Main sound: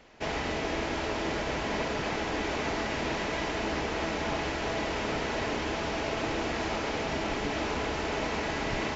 fan